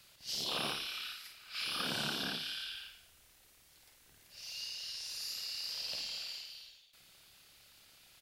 snakey woman
snakey, serpant, spit, hiss, breath, angry, evil